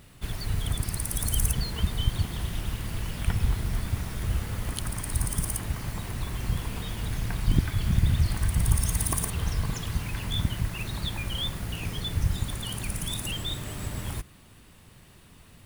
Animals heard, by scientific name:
Chrysochraon dispar